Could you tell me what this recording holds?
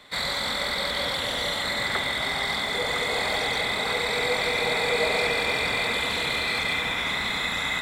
Barred owls, cow, wind, & fall field crickets (Neches riverbottom)
Recorded on Nov. 21, 2013 in the river-bottom of the Neches River (12am-4am). Used 2 NT1A mics and a Tascam DR-680 with Busman mod. Cardioid mics were spaced at 21cm with a 120-degree angle. Recorder channels were both set to high gain, which brought in a whole lot of extra detail.
The Story
My original goal was to record fall field crickets that night. I got that, plus a bunch of extra sounds I didn't expect. You'll hear Barred owls calling (the most talkative of all owl species) - I think there were 3 (1 up close and 2 far off). If it sounds like a howler monkey in the far-off distance, that's one of the calls the Barred owl makes. That's at about -2:13 or +2:23. It's hard to tell what it is at first. If you've ever heard this type of owl, then you'll notice 2 different ones. Their sounds overlap - one is hooting and one sounds like a howler monkey. And yes, you'll also hear a cow bellowing at -1:35 or +3:33. Not real sure where it came from - no fields, pastures, or farmland nearby.